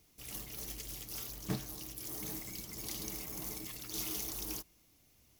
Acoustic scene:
kitchen